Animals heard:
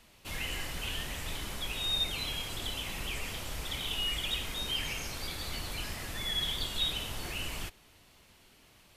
American Robin, Hermit Thrush, Hermit Warbler